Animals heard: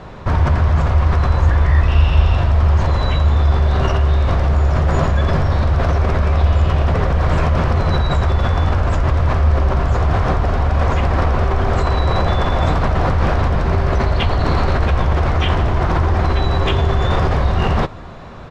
Black-capped Chickadee, Red-winged Blackbird, Song Sparrow, unidentified bird